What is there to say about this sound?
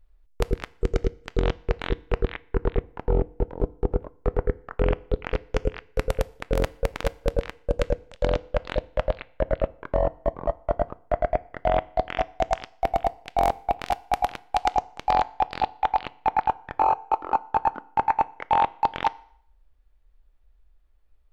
long sine
A synth line inspired by a day in the boiling thermal pools of the Termas del Dayman in Salto Uruguay.
synth, sine, uruguay, acid, del-dayman, lfo